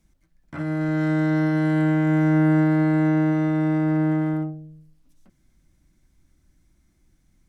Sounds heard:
bowed string instrument, musical instrument, music